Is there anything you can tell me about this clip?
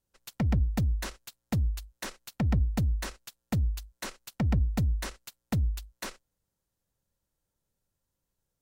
First, most basic beat of four variations. Recorded on iMaschine at 120 BPM for four bars.